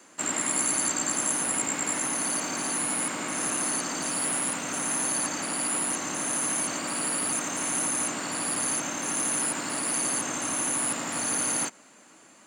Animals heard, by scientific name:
Polionemobius taprobanense